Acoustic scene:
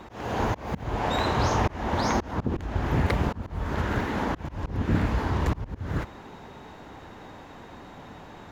street